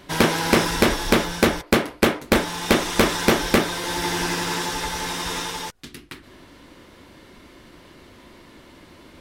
Sonicposcard LPFR Youenn Yann-Gaël Smahane
Here is a Postcard from students of La Poterie, Rennes in France.